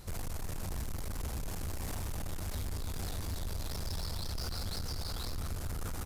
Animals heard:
American Crow, Common Yellowthroat, Ovenbird